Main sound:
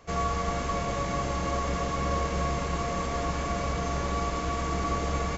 fan